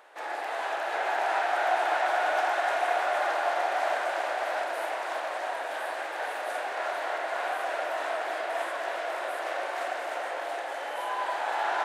Crowd Cheering - Full Recording
A sound of a cheering crowd, recorded with a Zoom H5.
entertainment, stadium, crowd, sports, people, loud, event, games, big, cheer, audience, hall, concert, cheering